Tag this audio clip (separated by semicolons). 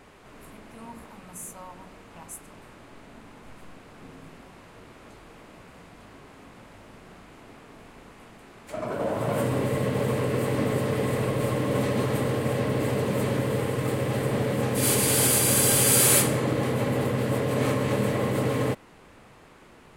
tools; worktools